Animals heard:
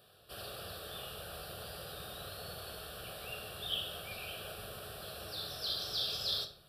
Eastern Wood pewee, Ovenbird, Red-eyed Vireo, Scarlet Tanager